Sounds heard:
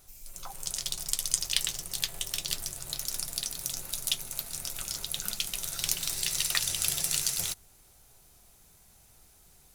bathtub (filling or washing), domestic sounds and home sounds